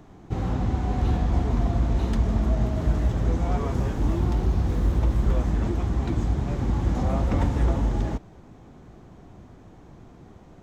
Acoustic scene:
subway